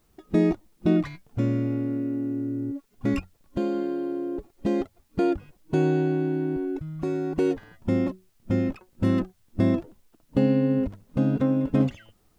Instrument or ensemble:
acoustic guitar